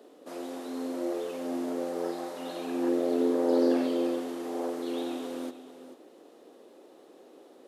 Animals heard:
Red-eyed Vireo